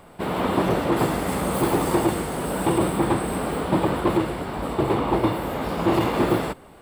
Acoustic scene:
subway station